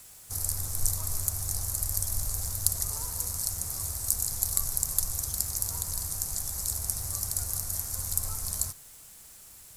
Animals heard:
Canada Goose